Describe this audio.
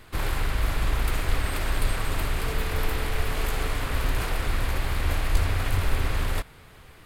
Paris Helicopter from Paris Balcony
Binaural recording from my balcony in Paris, a Helicopter is flying circles near my flat.
it is a bit rainy
n.b. this is a BINAURAL recording with my OKM soundman microphones placed inside my ears, so for headphone use only (for best results)
ambiance, ambience, ambient, atmosphere, background-sound, binaural, city, confinement, corona, covid19, empty-spaces, engine, field-recording, helicopter, paris, rain, rainy, soundscape